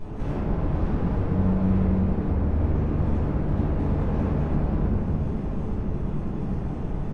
Henkilöauto, ajoa, Moskvitsh / A car, start, driving on asphalt on a winding road, changes, slow down, engine shut down, car door, interior, Moskvitsh, a 1962 model
Moskvitsh, vm 1962, mosse. Käynnistys ja ajoa mutkaisella asfalttitiellä, vaihtamisia, pysähdys, moottori sammuu, käsijarru, ovi auki ja kiinni. Sisä.
Paikka/Place: Suomi / Finland / Lohja
Aika/Date: 01.08.1996